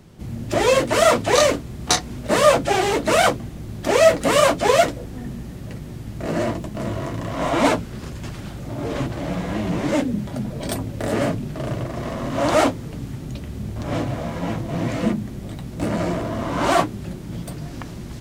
YVONNE zipper
The sound of a zipper.